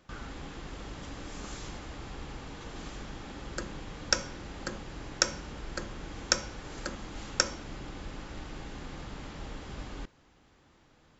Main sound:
valve